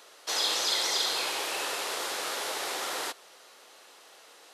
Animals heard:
Ovenbird